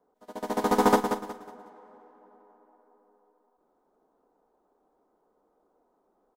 140 BPM FX Dubstep Chopper Twist
Genre: Dubstep
Type: FX
Made with NI Massive